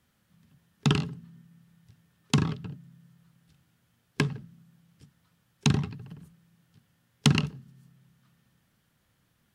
Picking up and setting down a plastic bottle on a wood surface. More diverse handling sounds towards the end of the sample.